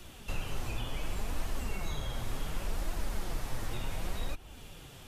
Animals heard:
Red-eyed Vireo, Scarlet Tanager, Wood Thrush